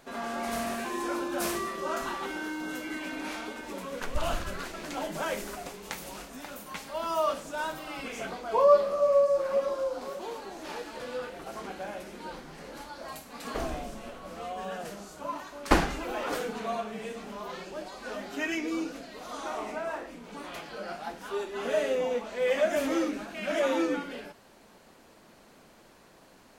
crowd int high school hallway lockers medium busy